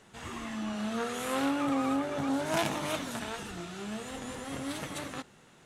Drift race car, Donut
Close proximity, from idling pack, performance car starts, immediately executes a 1080-degree donut, and travels to distant first corner. Revs and squeals.
Stereo XY coincident pair, 44k1Hz@16-bit
Recorded at Hampton Downs Motorsport Park & Events Centre, Dec 3, 2022.
Event: Mad Mike's Summer Bash.